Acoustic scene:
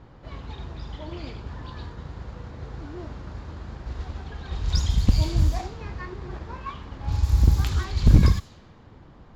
park